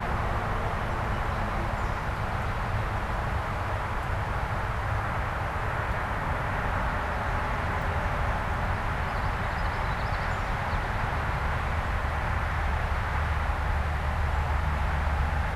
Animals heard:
Common Yellowthroat